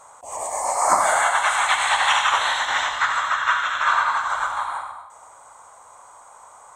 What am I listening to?
I made this in a recording session of making noises into the microphone and I really enjoyed how it turned out.
To me this sounds like a broken up, evil kind of laugh or something like that. So I went with the name of, "Ghastly Cackle". I hope someone finds a use for it because I think it turned out well but I'm not creative enough to put any of my own sounds to use which is why I upload them for other people to use. And if you are putting this into some sort of project like a video or something of the sort, I'd really love to see how it turned out.
Thanks!